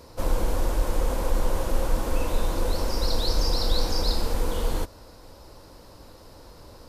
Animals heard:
Common Yellowthroat, Red-eyed Vireo